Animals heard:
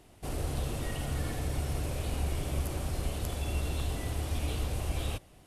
Wood Thrush